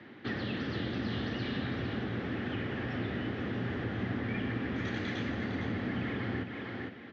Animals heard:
Gray Catbird, Ovenbird